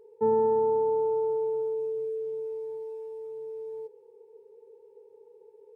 A 1-shot sample taken of harmonics of a Yamaha Eterna classical acoustic guitar, recorded with a CAD E100 microphone.
Notes for samples in this pack:
Harmonics were played at the 4th, 5th, 7th and 12th frets on each string of the instrument. Each position has 5 velocity layers per note.
Naming conventions for samples is as follows:
GtrClass-[fret position]f,[string number]s([MIDI note number])~v[velocity number 1-5]
The samples contain a crossfade-looped region at the end of each file. Just enable looping, set the sample player's sustain parameter to 0% and use the decay and/or release parameter to fade the sample out as needed.
Loop regions are as follows:
[150,000-199,999]:
GtClHrm-04f,4s(78)
GtClHrm-04f,5s(73)
GtClHrm-04f,6s(68)
GtClHrm-05f,3s(79)
GtClHrm-05f,4s(74)
GtClHrm-05f,5s(69)
GtClHrm-05f,6s(64)
GtClHrm-07f,3s(74)
GtClHrm-07f,4s(69)
GtClHrm-07f,5s(64)
GtClHrm-07f,6s(59)
GtClHrm-12f,4s(62)
GtClHrm-12f,5s(57)
GtClHrm-12f,6s(52)
[100,000-149,999]:
GtClHrm-04f,3s(83)